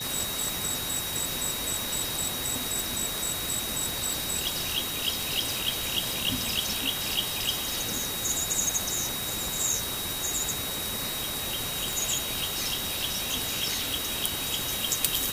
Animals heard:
Speckle-fronted Weaver, Yellow-breasted Apalis